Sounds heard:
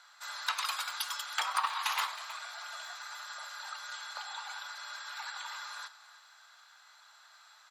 running water